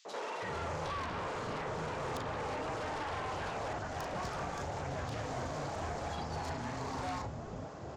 Dogs barking on a prairie
Some humans also call the dogs and talk some. The dogs are running and playing on a prairie the whole time.
Recorded with a NTG3 on a MixPre6.
barking, calls, dogs, whistles